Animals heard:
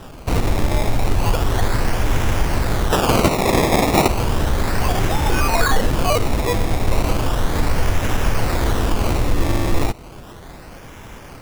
Black-throated Green Warbler, Eastern Wood pewee, Hermit Thrush, Red-eyed Vireo